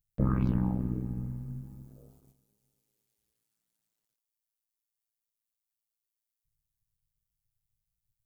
An evolving bass/pad I patched using subtractive synthesis. Convolution reverb added as well as some subtle distortion and post synth filtering. Please give me a mention if you use this :-)